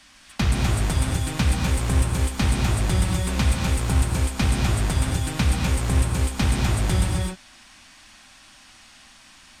all 4 loops together